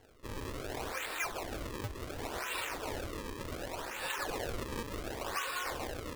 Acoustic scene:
crowded indoor